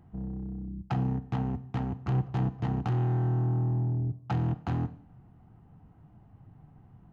bass guitar.skankified.